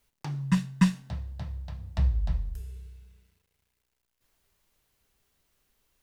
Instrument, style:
drum kit, soul